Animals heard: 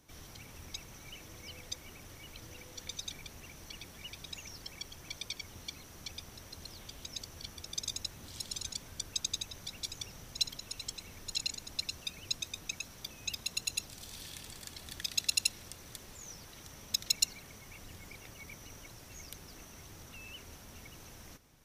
Blacksmith Lapwing